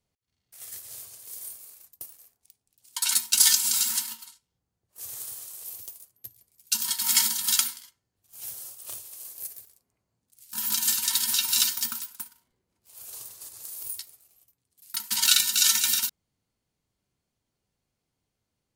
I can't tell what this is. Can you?
Recorded with AT875R inside the jar.
Coins; Coins being dropping in glass jar, coins, glass, metal, hollow, dropping, change, money